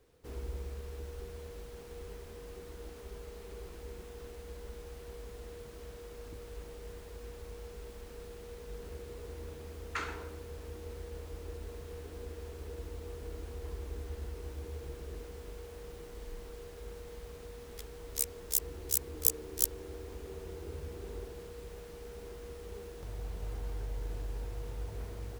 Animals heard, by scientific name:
Dociostaurus jagoi